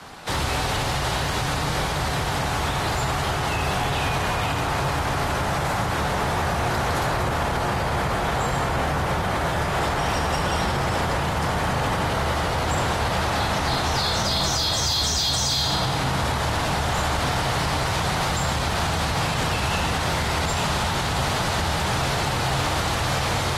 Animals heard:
Black-capped Chickadee, Hairy Woodpecker, Ovenbird, unidentified bird